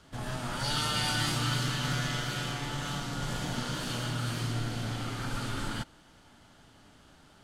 Karting.CCaroya.Mayo2010.MMM.057.WormingUp
Ohhhh Fanny, so you want to race!! Well, 105kph/65MPH, 8.000rpm at main straight
engine, karting